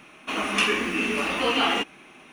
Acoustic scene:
crowded indoor